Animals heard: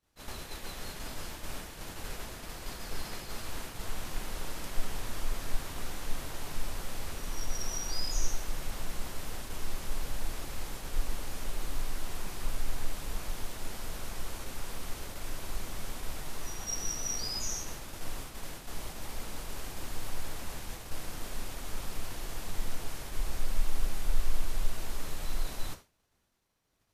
Black-throated Green Warbler, Yellow-rumped Warbler